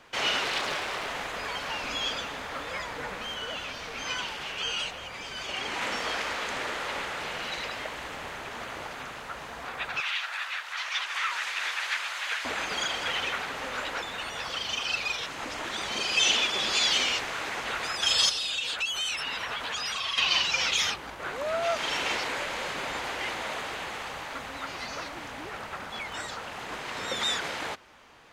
15.02.2014: about 15.00 in Miedzyzdroje. The Baltic coast. Sound of seagulls.
recorded on Martantz PMD661MKII + Shure VP88